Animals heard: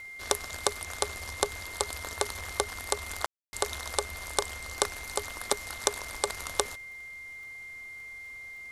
Ovenbird